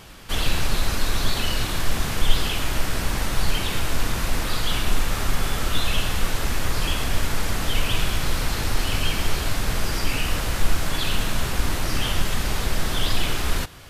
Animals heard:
Ovenbird, Red-eyed Vireo